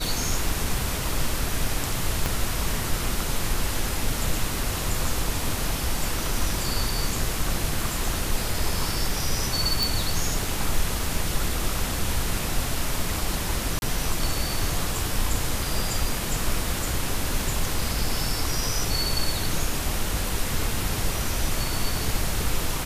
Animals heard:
Black-throated Green Warbler